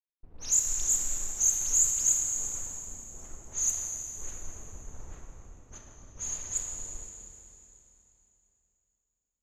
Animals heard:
White-crowned Sparrow